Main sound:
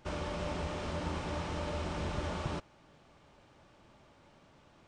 fan